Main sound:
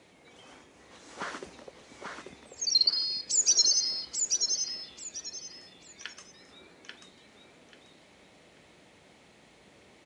bird chirp